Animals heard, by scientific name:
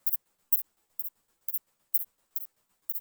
Thyreonotus corsicus